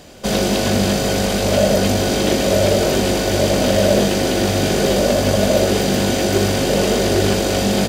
Recorded from the immediate vicinity of the fridge's backside. Noises and sighs mix with a purring compressor.